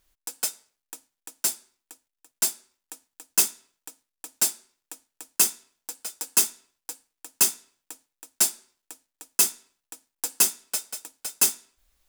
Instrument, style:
drum kit, jazz